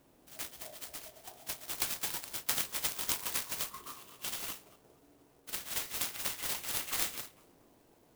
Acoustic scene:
restroom